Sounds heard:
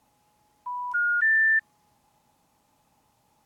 telephone, alarm